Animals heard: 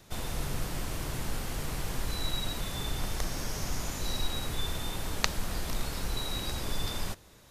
Black-capped Chickadee, Northern Parula, Winter Wren